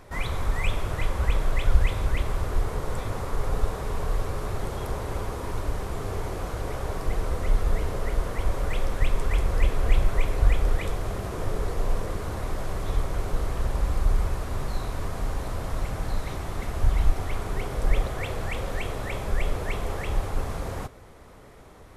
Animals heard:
American Crow, Northern Cardinal